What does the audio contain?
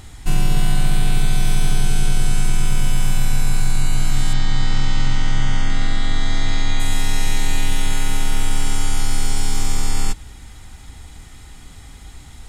Water Splash Object 02 extreme time stretch
This is how a water splash would sound like, if individual details would be greatly elongated.
inharmonic, liquid, max, msp, sfx, slowed, splash, stretched, time-stretch, water